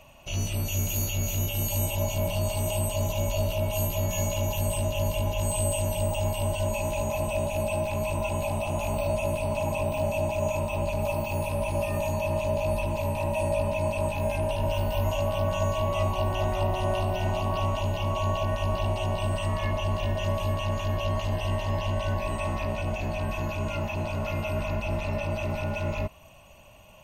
Pad amb 1
Ambient, breakbeat, Dark, Darkwave, Easy, Experimental, Listening, new, Noise, NoiseBient, Noisecore, Psychedelic